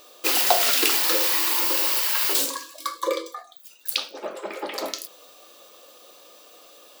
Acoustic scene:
restroom